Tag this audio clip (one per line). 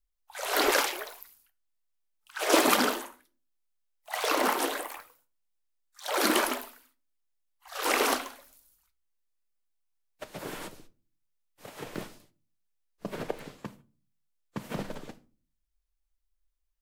Footstep
Footsteps
dirty
feet
field-recording
foot
game
ground
snow
step
tile
video
walk
water